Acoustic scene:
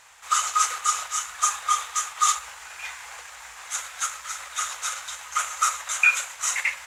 restroom